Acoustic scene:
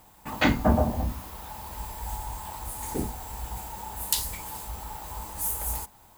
kitchen